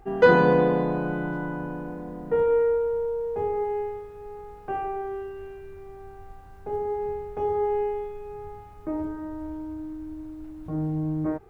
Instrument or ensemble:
solo piano